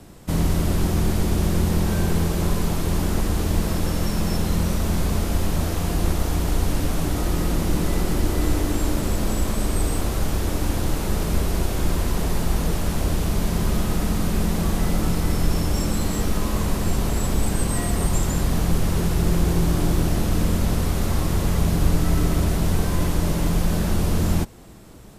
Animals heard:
Black-throated Green Warbler, Golden-crowned Kinglet